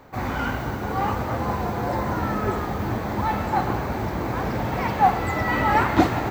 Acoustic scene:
park